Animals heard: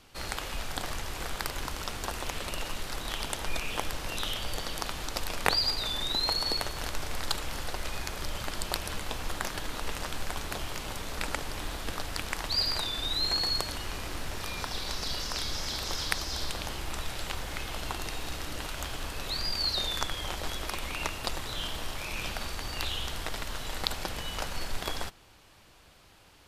Black-throated Green Warbler, Eastern Wood pewee, Hermit Thrush, Ovenbird, Scarlet Tanager